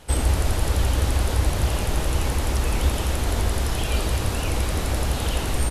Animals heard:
American Robin